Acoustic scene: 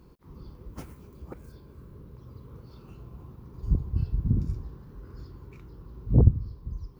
park